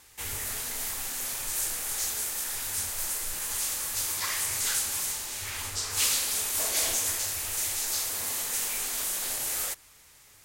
Me taking a bath.
bath, drip, shower, splash, water, wet